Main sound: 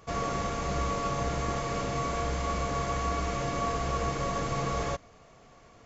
fan